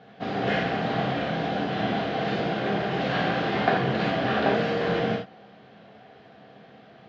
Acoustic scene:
subway station